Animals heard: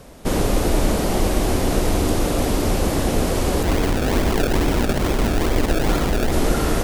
American Crow